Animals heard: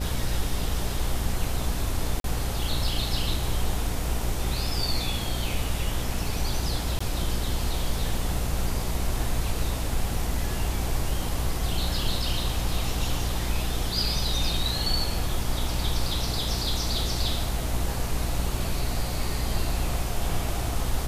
Chestnut-sided Warbler, Eastern Wood pewee, Mourning Warbler, Ovenbird, Pine Warbler, Scarlet Tanager